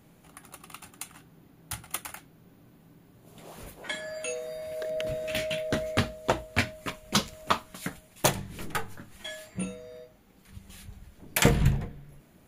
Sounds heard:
bell ringing, door open close, footsteps, keyboard typing